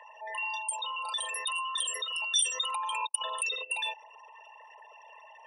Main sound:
bell